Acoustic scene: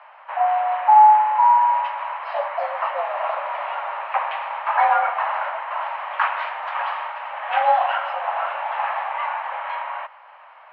elevator